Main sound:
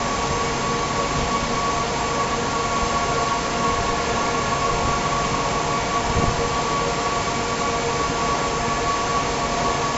fan